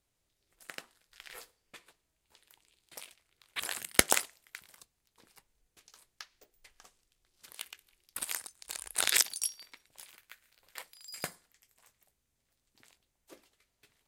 Me walking on a concrete patio on broken glass.
broken, concrete, glass, walking